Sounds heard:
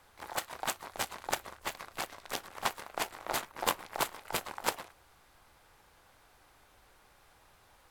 rattle (instrument), percussion, musical instrument, music